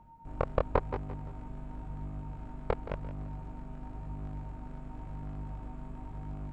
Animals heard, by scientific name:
Barbitistes serricauda